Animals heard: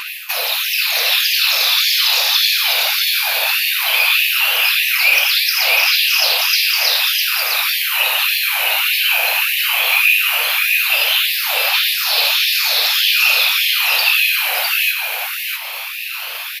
Ovenbird, Red-eyed Vireo